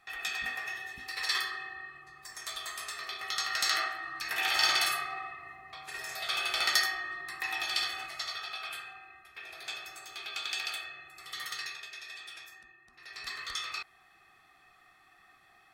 sonicsnaps LBFR Bhaar,Estella
Here are the recordings after a hunting sounds made in all the school. It's a metal barrier
Binquenais, La, Rennes